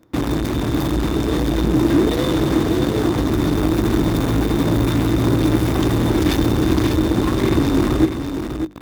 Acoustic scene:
residential area